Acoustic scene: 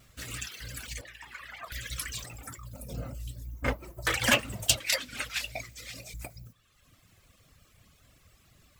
kitchen